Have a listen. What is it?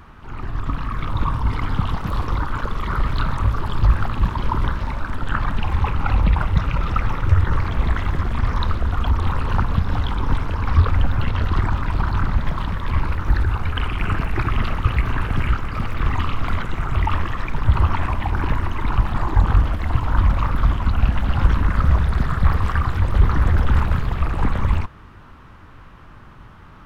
08 Stream, Dense Liquid, Trickling, Flowing, Underwater, Dive Deep 2 Freebie
ambience, deep, diver, ocean, pool, scuba, sea, underwater, water